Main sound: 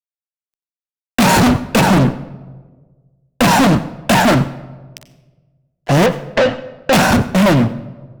cough